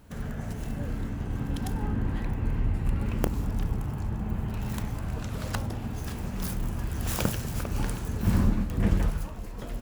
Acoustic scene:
bus